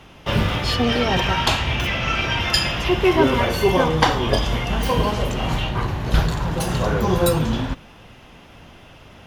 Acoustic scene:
restaurant